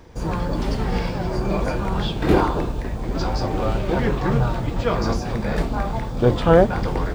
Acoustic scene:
crowded indoor